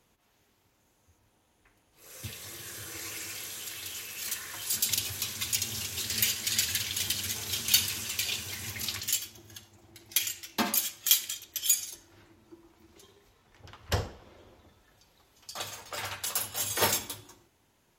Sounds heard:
cutlery dishes, running water